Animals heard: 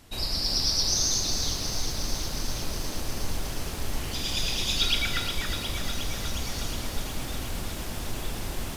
American Robin, Black-throated Blue Warbler, Chestnut-sided Warbler